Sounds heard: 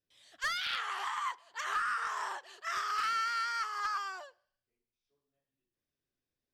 screaming, human voice